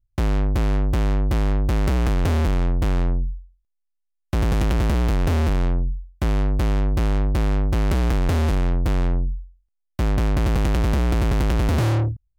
8-bit Gabber Hardcore Kick
Kicks from my 8-bit inspired gabber track. Distorioneee.
rhytm, rhythmic, electronic, distorted, song, hakkuh, rhythm, hakken, techno, bassy, hardcore, 8, chiptune, eight, gabber, bits, 8-bit, distortion, bass, track, gabba, chip, 8-bits, bit, lo-fi, house, beat, electro, eight-bit, sega